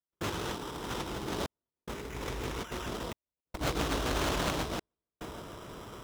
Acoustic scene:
residential area